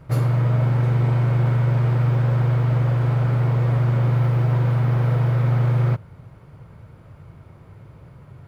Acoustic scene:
elevator